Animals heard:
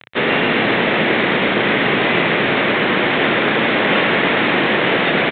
Black-throated Green Warbler